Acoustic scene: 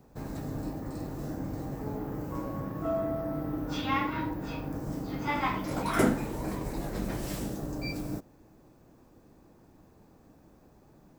elevator